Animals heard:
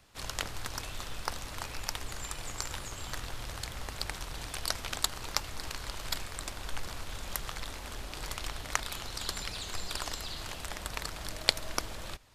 Blackburnian Warbler, Ovenbird